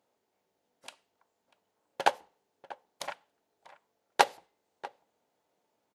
Picking up a plastic card shuffler and putting it down on a hard wooden surface a few times
pick-up, wood, impact, item, put-down, pastic, table